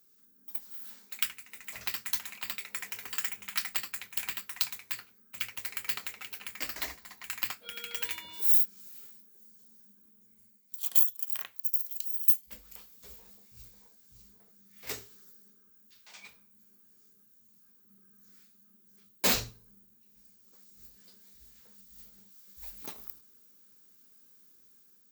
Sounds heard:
bell ringing, door open close, footsteps, keyboard typing, keychain